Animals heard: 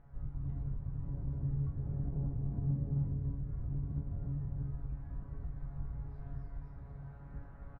American Goldfinch